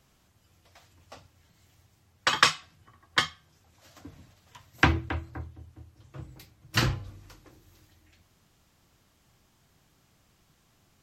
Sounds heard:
cutlery dishes, microwave, wardrobe drawer open close